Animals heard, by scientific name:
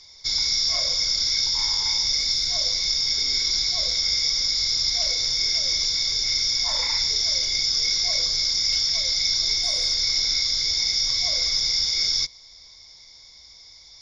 Boana albopunctata, Physalaemus cuvieri